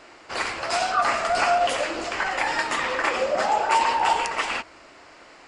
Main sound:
clapping